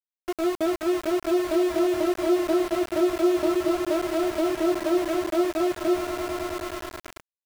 Different examples of a samba batucada instrument, making typical sqeaking sounds. Marantz PMD 671, OKM binaural or Vivanco EM35.
samba, percussion, rhythm, groove, drum, brazil, pattern